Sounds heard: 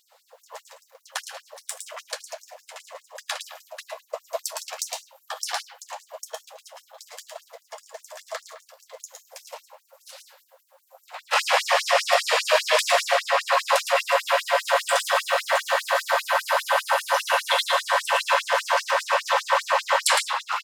coffee machine, keyboard typing